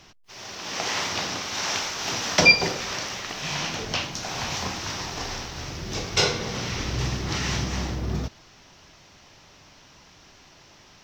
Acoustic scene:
elevator